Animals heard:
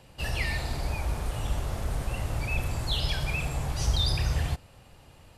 Common Yellowthroat, Gray Catbird